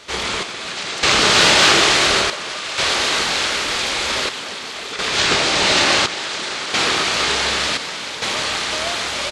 This is the sound of Weymouth beach approaching dusk, recording the sea gently encroaching further inward.